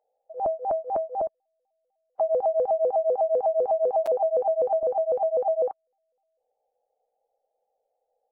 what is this
Messing around with a simulation of a modular synth making weird electronic noises for a few minutes. Great for chopping up into ~250ms segments to use as sci-fi UI noises.